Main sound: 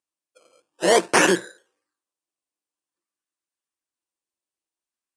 sneeze